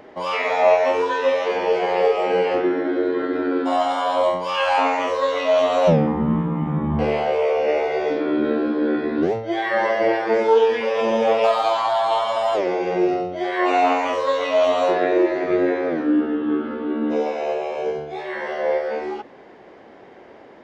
scream variable speed comb
comb, fx, processed, scream, singing, string